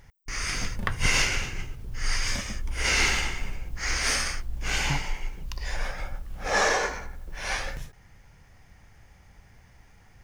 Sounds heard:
breathing, respiratory sounds